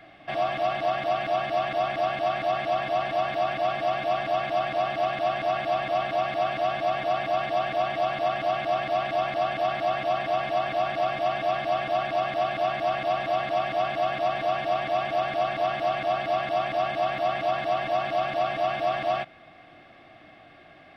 looping annoying scifi voice alarm
My voice saying most of the word "wide" taken from something else that I had been playing around with, each channel run through a process of Goldwave's mechanize effect, low-pass filter, and mechanize again with a different frequency in each channel to create a single sideband effect. Then ran it through pitch change with low fft, different pitch in each channel, to add more odd frequencies to my voice, then blended the channels together with through-the-skull effect, and finally snipped that bit out of the whole file and pasted several times.